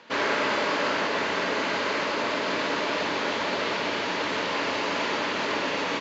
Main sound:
fan